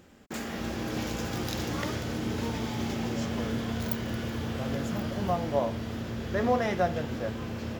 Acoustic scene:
cafe